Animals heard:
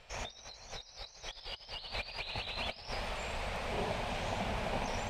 Brown Woodland-Warbler